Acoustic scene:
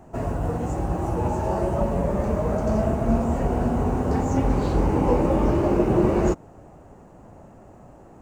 subway